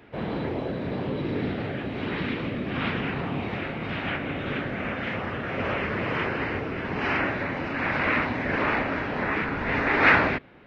Perfect Clean Airplane Taking off at Beirut airport with stereo pan
A stereo recording from the side view of the airplane at Beirut Airport taken from the runway
Stereo Rode NT4 microphone on a sound devices preamp
use and Abuse
reverb, Boing, take, aircraft, flying, Field, airport, plane, ambience, clean, natural, take-off, airplane, flight, aeroplane, runway, jet, Beirut, engine, takeoff, off